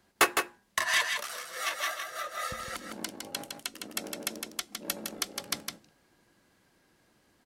Soundscape GWAEtoyIS soundstory001
Genius Hour and radio club students from GEMS World Academy Etoy IS, Switzerland used MySounds from Pacé, in Ille-et-Vilaine students to create this composition.
TCR, Soundscape